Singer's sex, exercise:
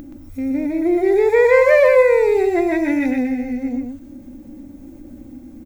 male, scales